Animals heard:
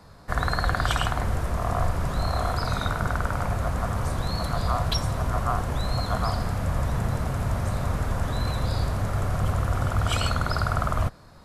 Common Grackle, Eastern Phoebe, Red-winged Blackbird